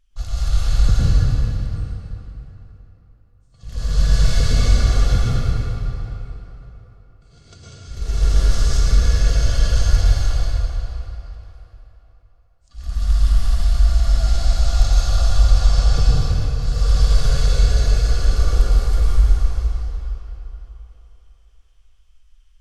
Moving the grave stone.With stone sand(5lrs,mltprcssng)
The sound of a gravestone slab being dragged. Various movement variations. Subsound with chipped small stones and sand. Enjoy it. If it does not bother you, share links to your work where this sound was used.